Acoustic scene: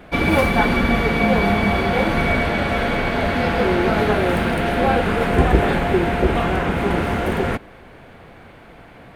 subway